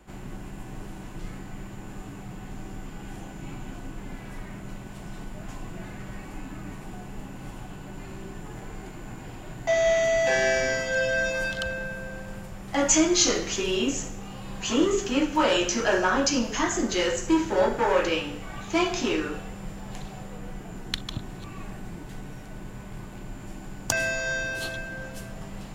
singapore-mrt-give-way2
Station ambience, followed by
"Attention please, please give way to alighting passengers before boarding. Thankyou."
(twice) and then
"Please mind the platform gap"
mind-the-gap, mrt, singapore, station, train